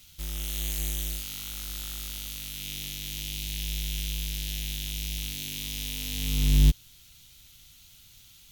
EMF fluorescent light hum more agressive with noise
This sound effect was recorded with high quality sound equipment and comes from a sound library called EMF which is pack of 216 high quality audio files with a total length of 378 minutes. In this library you'll find different sci-fi sound effects recorded with special microphones that changes electro-magnetic field into the sound.